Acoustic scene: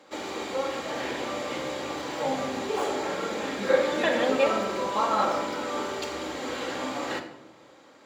cafe